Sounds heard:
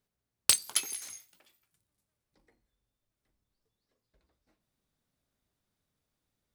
shatter, glass